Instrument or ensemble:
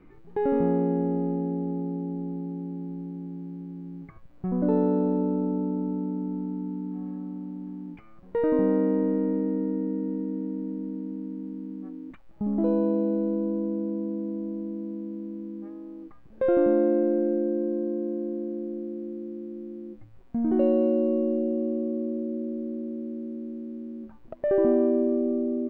electric guitar